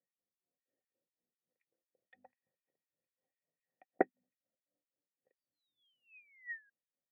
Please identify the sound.
CAIXINHA DE OCULOS
microfone condensador, cardióide/ fonte do som: pessoa abrindo e fechando uma caixa de óculos.